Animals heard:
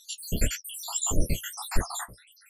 Brown Creeper, Golden-crowned Kinglet